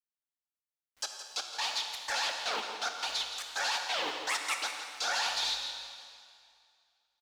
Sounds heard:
scratching (performance technique), musical instrument, music